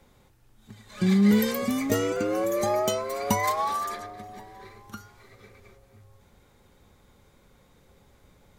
Horror Guitar. Confusion.